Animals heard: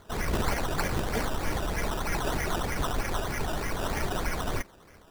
Gray Apalis